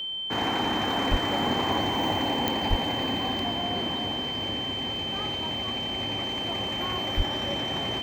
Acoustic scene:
street